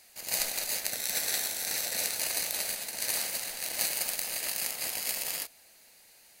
bengal flame burning
A record of a burning bengal candle.
Made with Oktava-102 microphone and Behringer UB1202 mixer.